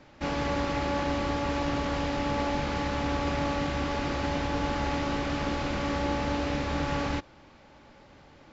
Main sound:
fan